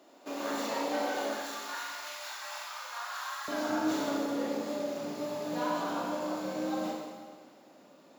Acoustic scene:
cafe